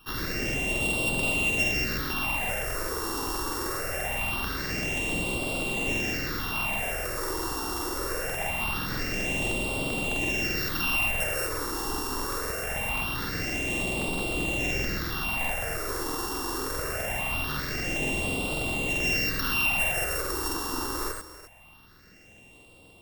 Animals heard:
American Pipit, White-crowned Sparrow